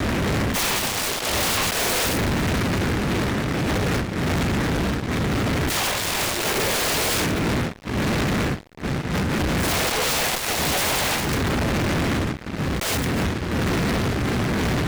Swimming Breaking Surface
Breaking the surface of water after diving.